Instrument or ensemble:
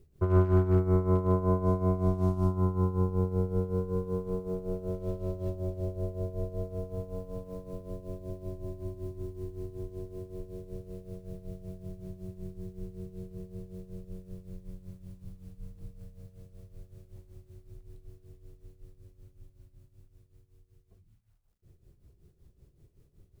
grand piano